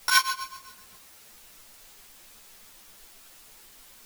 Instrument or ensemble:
brake drum